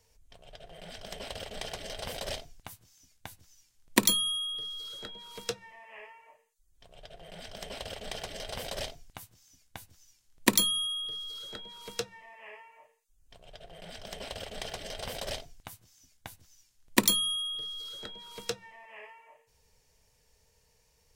34 hn catmachine
Funny machine sound; machine to make cats to scare rats away without an actual cat. Made with a stapler, a water bottle, a wrench a paper trimmer and a voice imitating a cat.
funny-machine, cat, machine